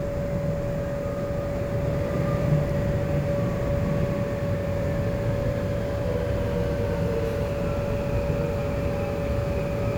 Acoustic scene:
subway